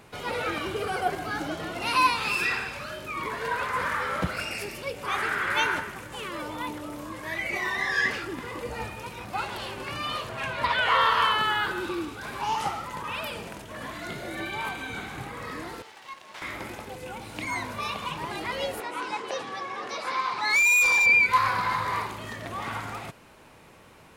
Récréation en école primaire (children playing at school)
Enfants jouant pendant la récréation, école primaire d'Andernos-les-Bains, Sud-Ouest de la France.
Children playing during the morning break, elementary school of Andernos-les-Bains, South-West of France.
children, shouting, school, playing, school-yard